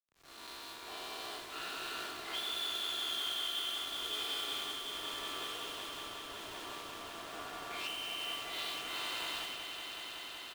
надувные объекты
Recorded 27.08.2015 childrens playing
attraction, child, children, field-recording, happy, kid, laugh, laughing, peaceful, playing, russia